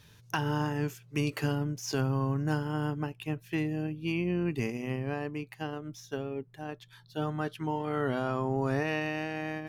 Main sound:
sigh